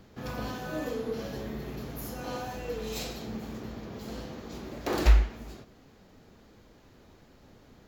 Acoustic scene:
cafe